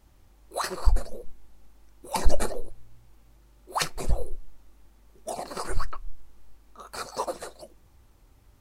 A collection of cartoon-like tounge whipping sounds.